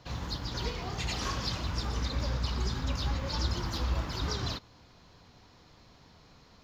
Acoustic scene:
park